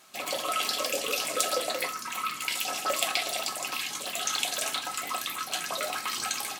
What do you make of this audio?
Male, urinate, piss into toilet bowl, 2x
Male long piss urinate into toilet bowl. I was drunk XD